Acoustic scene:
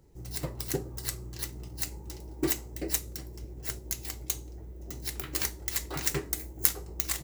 kitchen